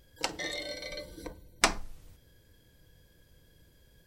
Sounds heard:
thump and thud